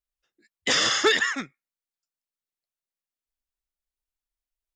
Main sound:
cough